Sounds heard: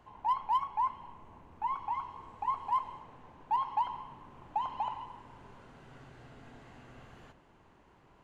motor vehicle (road), siren, vehicle, alarm